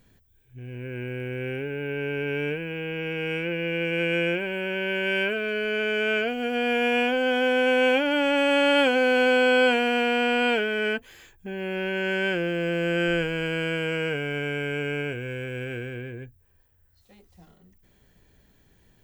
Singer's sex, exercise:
male, scales